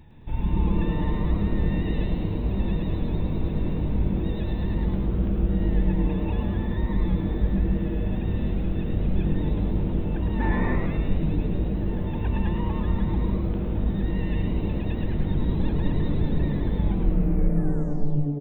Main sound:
mosquito